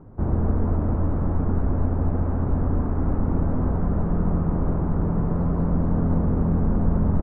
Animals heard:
Yellow-rumped Warbler